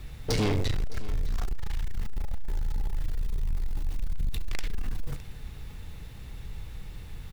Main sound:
mosquito